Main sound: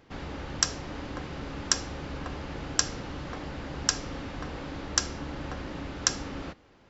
valve